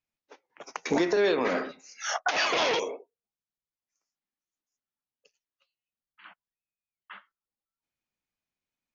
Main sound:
cough